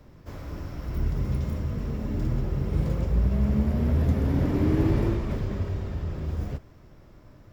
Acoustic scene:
bus